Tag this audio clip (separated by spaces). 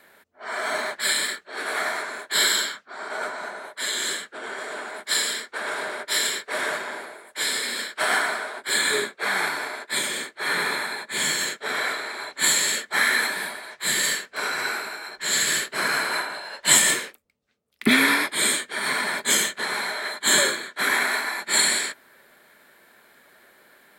Breath Breathing Female